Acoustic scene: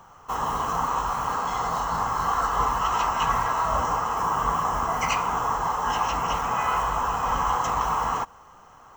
park